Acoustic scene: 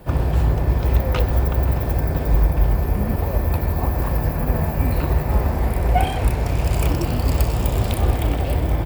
park